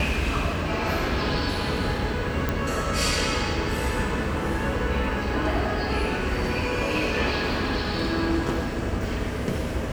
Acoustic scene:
subway station